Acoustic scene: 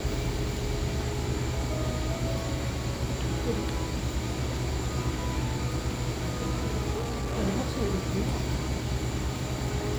cafe